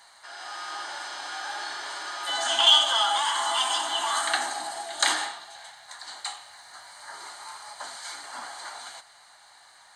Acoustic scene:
subway